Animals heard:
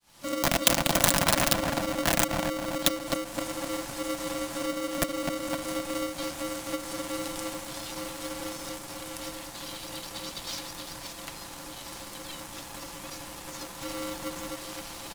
Eurasian Skylark, Hawaii Amakihi